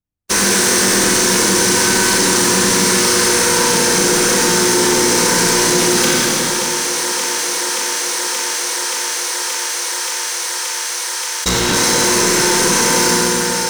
80's Oster blender filled with water.